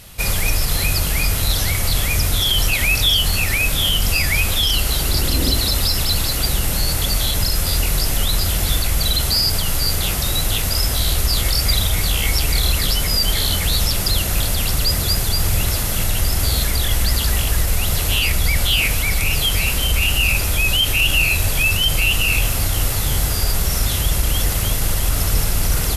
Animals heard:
Eurasian Skylark, Hawaii Amakihi, Red-billed Leiothrix